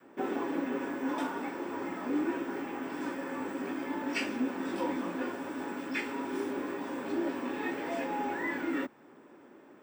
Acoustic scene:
park